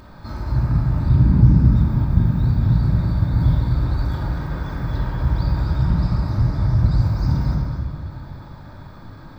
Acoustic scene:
park